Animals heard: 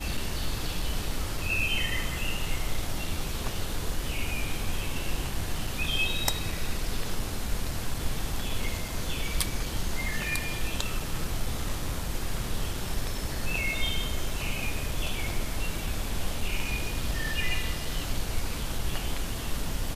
American Robin, Black-and-white Warbler, Black-throated Green Warbler, Ovenbird, Wood Thrush